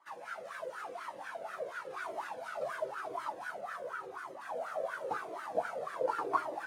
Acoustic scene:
kitchen